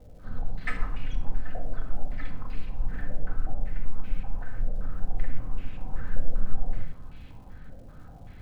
Recorded with Sony PCM-D50 in June 2014 on the cableway in the Carpathians, Ukraine.